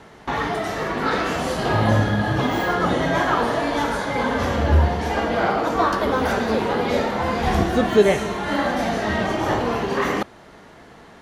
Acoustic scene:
crowded indoor